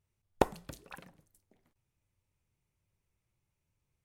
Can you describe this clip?
Splash (high fall)
Dropping a rock in water from a high fall